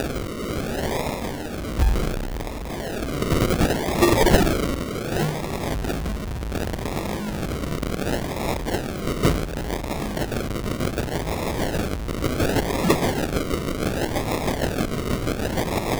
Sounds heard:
door open close, footsteps, keychain